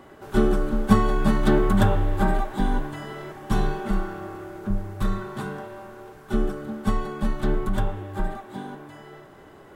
I recorded the acoustic guitar with Audacity, then added the FX with Reaper. It is named 5pm because that was the time when I recorded it.
In Reaper I made 3 tracks of the same recording and added different FX to each one:
Track 1 contained reverb and flange with adjusted tempo.
Track 2 contained a pitch delay doubler.
Track 3 contained a resonant lowpass filter - low quality.
acoustic, guitar, music